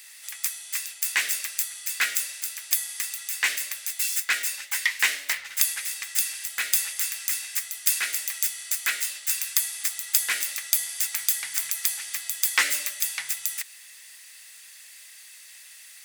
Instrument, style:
drum kit, afrocuban